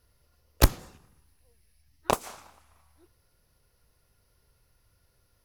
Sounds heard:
fireworks, explosion